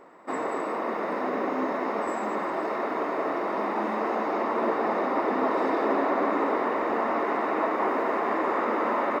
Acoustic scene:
street